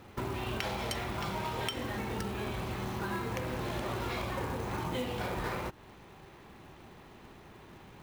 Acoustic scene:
restaurant